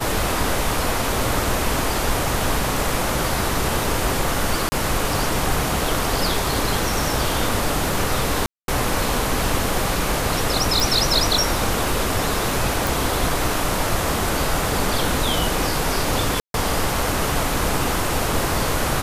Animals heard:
Fox Sparrow, MacGillivray's Warbler